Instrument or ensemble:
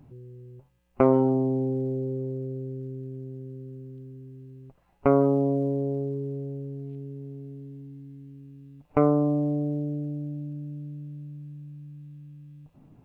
electric guitar